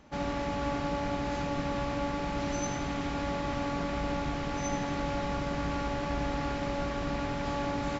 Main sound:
fan